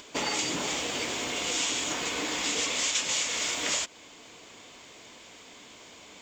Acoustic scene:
subway